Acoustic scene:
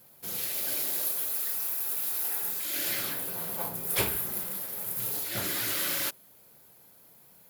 restroom